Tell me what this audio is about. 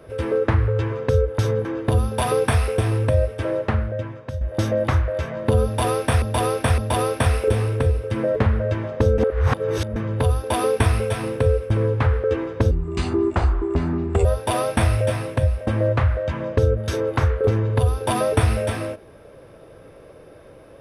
Solomon house loop.
Synths:Ableton live,Silenth1,kontakt.